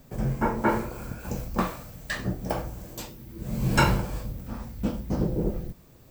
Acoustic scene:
elevator